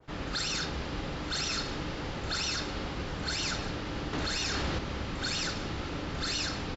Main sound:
slide rail